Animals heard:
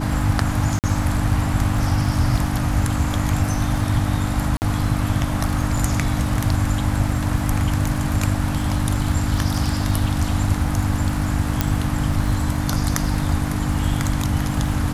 Black-capped Chickadee, Veery